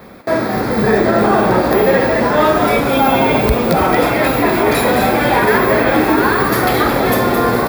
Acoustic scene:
cafe